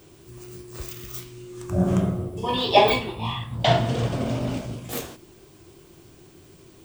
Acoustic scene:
elevator